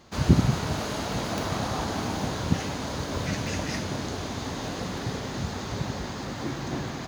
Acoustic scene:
park